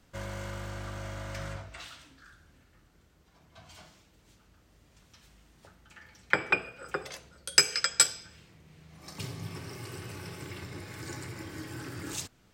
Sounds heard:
coffee machine, cutlery dishes, running water